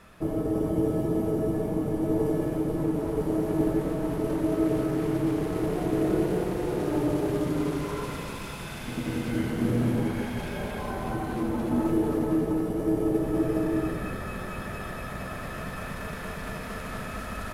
Sound squeezed, stretched and granulated into abstract shapes
granular, ambient